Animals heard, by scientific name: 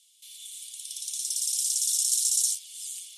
Chorthippus biguttulus